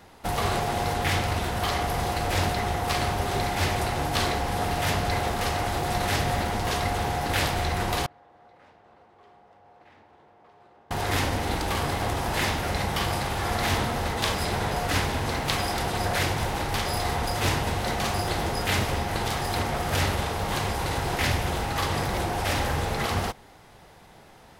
Sound from Die Sinking Workshop located at the Kelham Island Museum in Sheffield. Recorded on May 27, 2018, with a Zoom H1 Handy Recorder.